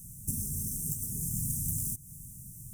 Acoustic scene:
restroom